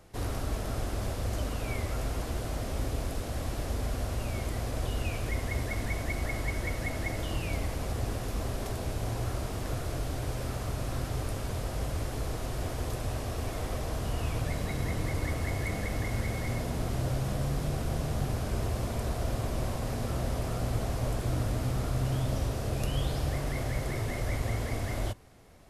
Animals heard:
Northern Cardinal